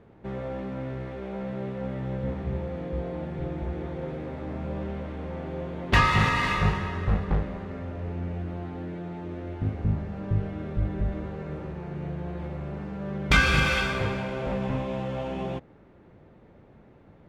muvibeat5 130BPM
made with vst instruments
ambience, ambient, atmosphere, background, background-sound, beat, cinematic, dark, deep, drama, dramatic, drone, film, hollywood, horror, mood, movie, music, pad, scary, sci-fi, soundscape, spooky, suspense, thrill, thriller, trailer